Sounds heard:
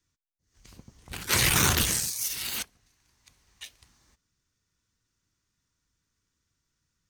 tearing